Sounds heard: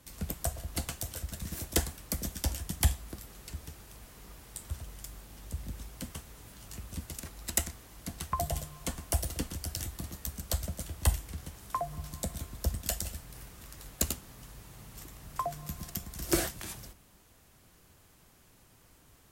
keyboard typing, phone ringing